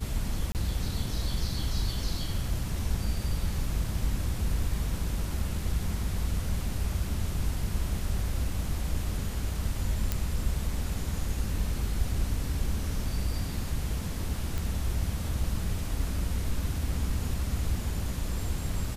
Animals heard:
Black-throated Green Warbler, Golden-crowned Kinglet, Ovenbird